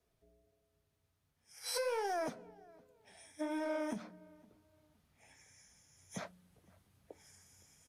dog crying
animal, dog, whimper, whine, yelp